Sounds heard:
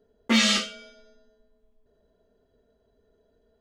gong, percussion, musical instrument, music